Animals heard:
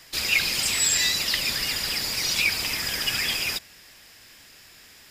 Southern Black-Flycatcher